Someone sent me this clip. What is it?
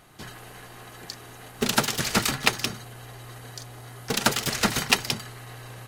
slide mounting machine
An operator runs a machine that first cuts a strip of film and then closes the slide frame around the film and spits it out. As the recording goes on the operator is able to go faster.
whirr, bluemoon, sample, machine, photography, camera, shutter, click, foley, historic, raw, sound-museum